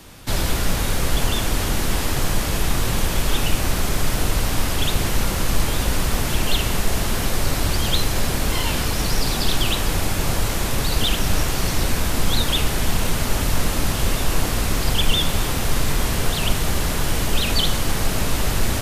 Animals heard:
Chestnut-sided Warbler, Ovenbird, Red-eyed Vireo, Yellow-bellied Sapsucker